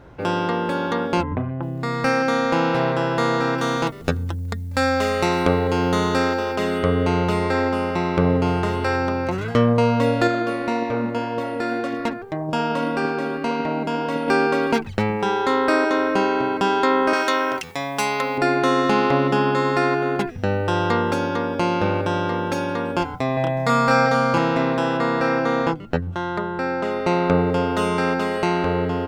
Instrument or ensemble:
acoustic guitar